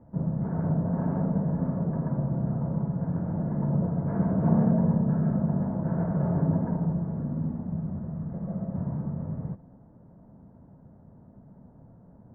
GGB 0312 suspender NE21NW
Contact mic recording of the Golden Gate Bridge in San Francisco, CA, USA at NE suspender cluster 21, NW cable. Recorded February 26, 2011 using a Sony PCM-D50 recorder with Schertler DYN-E-SET wired mic attached to the cable with putty. Near the north tower, sound is dampened and has less cable, more vehicular noise.
field-recording, mic, San-Francisco, PCM-D50, contact-mic, Schertler, Golden-Gate-Bridge, contact-microphone, bridge, Sony, cable, Marin-County, steel, DYN-E-SET, wikiGong, contact